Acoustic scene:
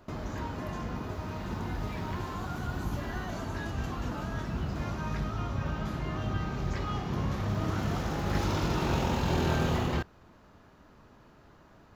street